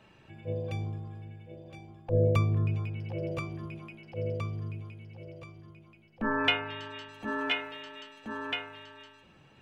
Doppler Bells
This is ERH's Bell CBN 163514 on four tracks layered and staggered for echoes, a touch of Doppler, a little syncopation and a touch of weirdness.
fi, science, space, dysrhythmic, Doppler, effect, weird